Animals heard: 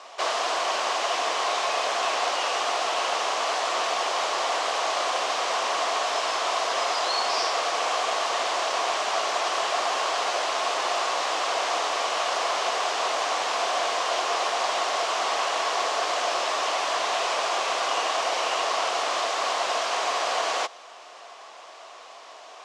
Black-throated Green Warbler, Scarlet Tanager